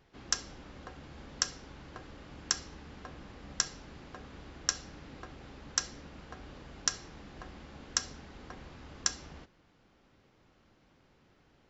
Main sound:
valve